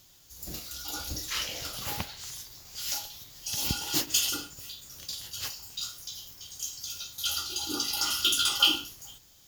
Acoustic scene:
restroom